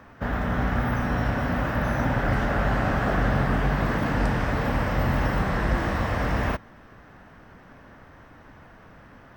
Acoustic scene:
street